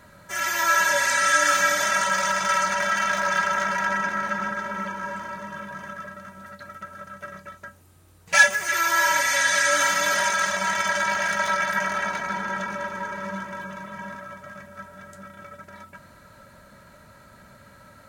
hissing faucet
Faucet hissing. Four different attempts.